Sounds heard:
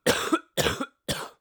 cough, respiratory sounds